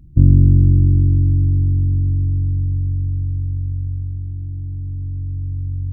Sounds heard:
bass guitar, guitar, plucked string instrument, musical instrument, music